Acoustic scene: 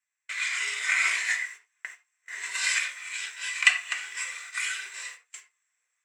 kitchen